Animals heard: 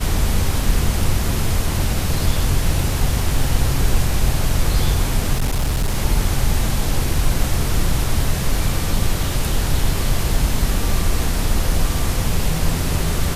Yellow-bellied Flycatcher